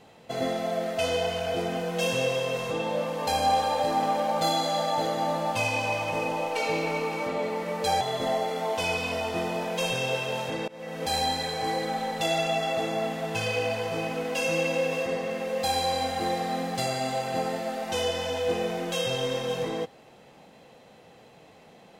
electronic pop ambience.
synths:ableton live,kontakt.
original, music, strange, guitar, chorus, electronic, electric, piano, atmosphere, digital, abstract, dark, sounddesign, ambiance, pop, sci-fi, future, noise, loop, loopmusic, pad, ambient, sound-design, synth, soundeffect